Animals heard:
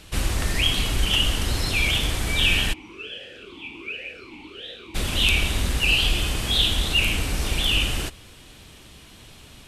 Red-eyed Vireo, Scarlet Tanager